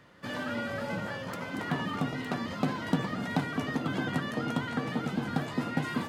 Jamaa el Fna Afternoon Atmosphere 1
Afternoon atmosphere at on the famous place Jamaa el Fna in Marrakech Marokko.
You can hear people talking or making business, snake charmer with flutes and cobra snakes and mopeds drive across the square.